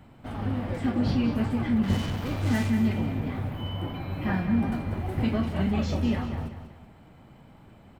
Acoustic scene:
bus